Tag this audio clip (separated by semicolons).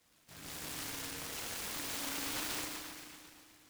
ambient; background; d; dark; dee-m; drastic; ey; glitch; harsh; idm; m; noise; pressy; processed; soundscape; virtual